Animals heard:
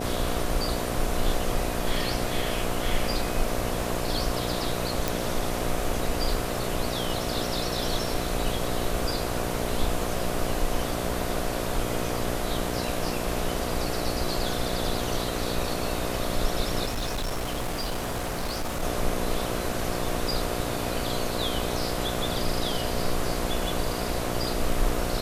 Dusky Flycatcher, Green-tailed Towhee, Red-breasted Nuthatch, Steller's Jay, Yellow-rumped Warbler